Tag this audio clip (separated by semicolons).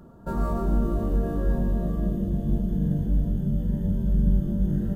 Experimental; Noise